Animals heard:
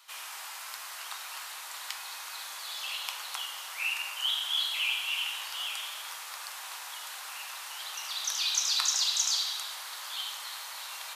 Ovenbird, Red-eyed Vireo, Scarlet Tanager